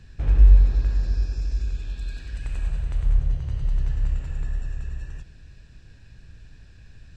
low fidgetstop
fidgetspinner, stop